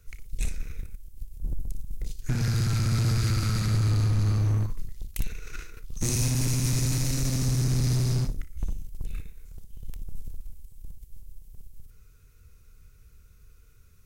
alien ship
the edited sounds of myself making noises into a microphone for an alien spaceshi